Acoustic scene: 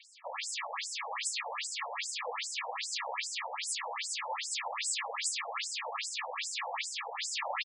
subway